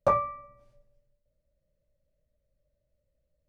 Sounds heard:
dishes and pots and pans, domestic sounds and home sounds